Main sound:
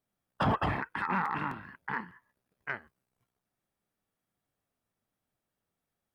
throat clearing